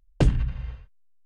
Power Motion Kick Drum - Nova Sound
Sound For The Peaceful 16 - Percussion Instruments developed by Nova Sound and Erace The Hate for the Power Two The Peaceful Campaign. Sounds Designed By Nova Sound
We need your support to continue this operation! You can support by:
Hop, Sound, Nova, Drum, Motion, Drums, Hip, Erace, Percussion, Hate, Kick, The, Power